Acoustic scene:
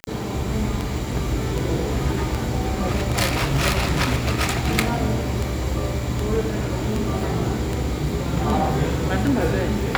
cafe